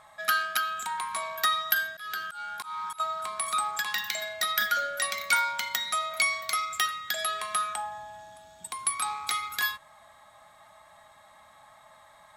Wind Up Toy
carrousel, childrens-toy, merry-go-round, play, toy, up, wind, wind-up-toy